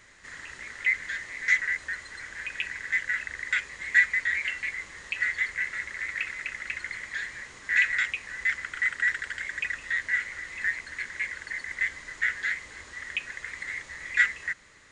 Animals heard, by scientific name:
Boana bischoffi, Sphaenorhynchus surdus